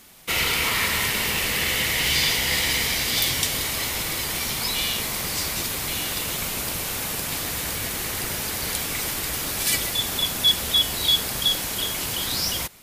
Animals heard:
Baglafecht Weaver, Nubian Woodpecker